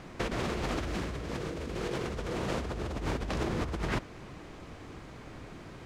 wind heavy tropical storm trees blowing close harsh +steps
heavy, storm, trees, tropical, wind